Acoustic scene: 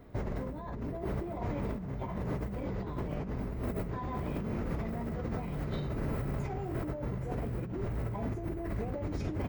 bus